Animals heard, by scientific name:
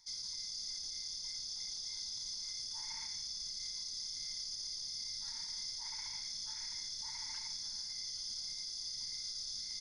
Boana albopunctata